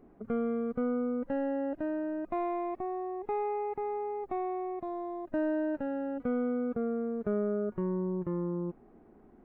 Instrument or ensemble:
electric guitar